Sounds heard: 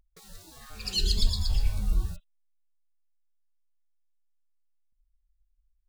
chirp and tweet, bird vocalization and bird call and bird song, bird, wild animals, animal